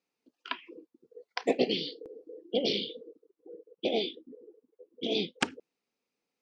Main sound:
throat clearing